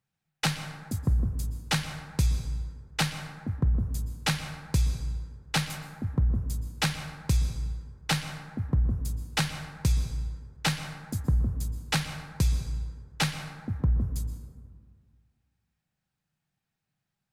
Hip Hop Drum Loop 24
Great for Hip Hop music producers.
beat, drum, hip-hop, loop, sample, sound-pack